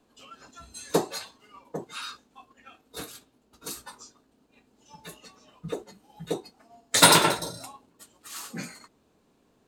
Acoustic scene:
kitchen